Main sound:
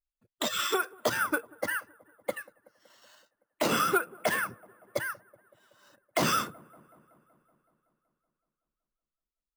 cough